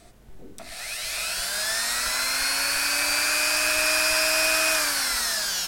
Turning on and off dremel and increasing and reducing engine speed. Recorded with Zoom H1.
Ligando e desligando micro retífica e aumentando e reduzindo a velocidade do motor. Gravado com Zoom H1.